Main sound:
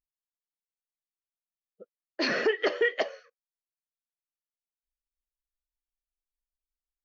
cough